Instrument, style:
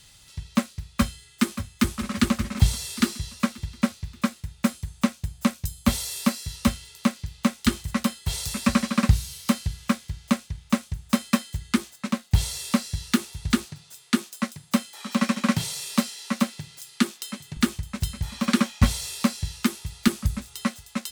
drum kit, soul